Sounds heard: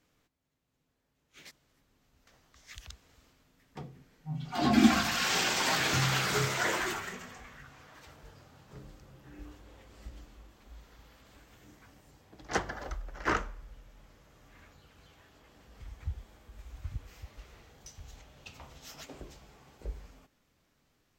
footsteps, toilet flushing, window open close